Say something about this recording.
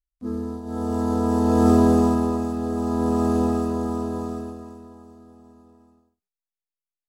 Choir Sting 3
A short choir sting with synthesized female vocalists.
I'd love to see it!
choir, choral, church, cinematic, female, melodic, music, musical, singing, stinger